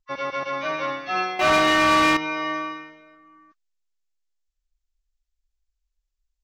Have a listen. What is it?
A simple midi for a victory screen of a game level.